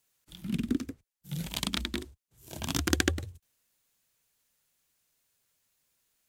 Leather Bow Stretch
leather, stretch